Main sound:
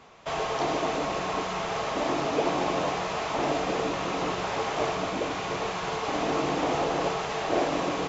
pump